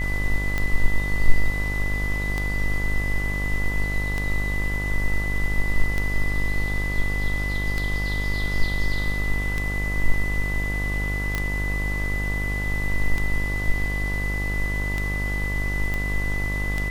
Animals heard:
Black-throated Green Warbler, Ovenbird, Unknown Mammal